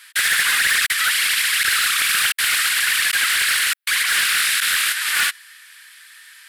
Another nice hard harsh digital noise processed in the same way as Bit 1 was. This file is downpitched so you can hear better the data flow.